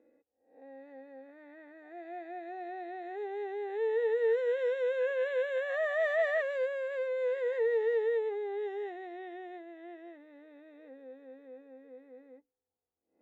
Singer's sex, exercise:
female, scales